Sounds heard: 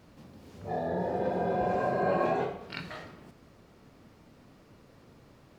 livestock and farm animals and working animals, animal